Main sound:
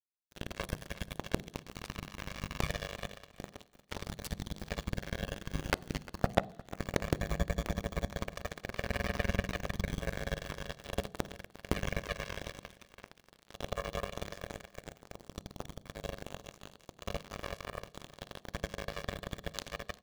mosquito